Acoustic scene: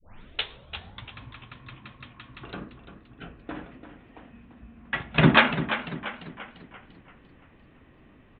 kitchen